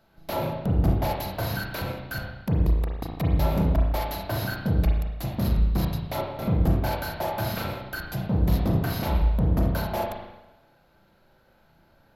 A chopped-up breakbeat.